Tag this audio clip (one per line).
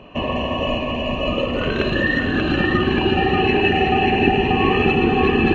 fx
singing
stone